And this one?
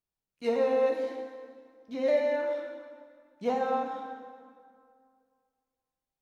Male Autotune F major yeah ey